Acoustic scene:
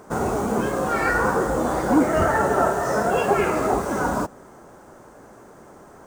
park